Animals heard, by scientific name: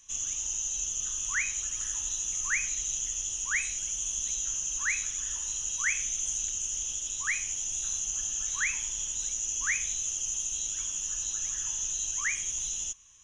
Leptodactylus fuscus